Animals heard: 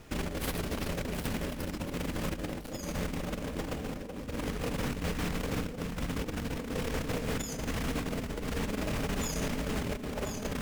Blue Jay